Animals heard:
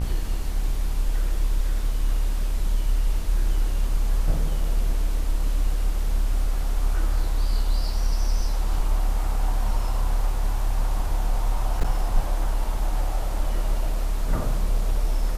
Northern Parula